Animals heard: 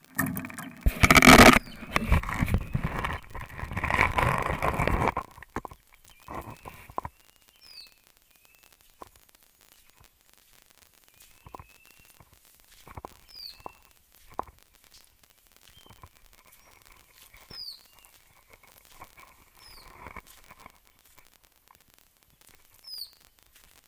Mocking Cliff-Chat